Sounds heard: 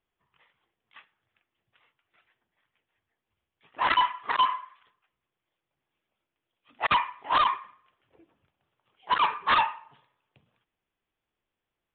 dog, domestic animals and pets, animal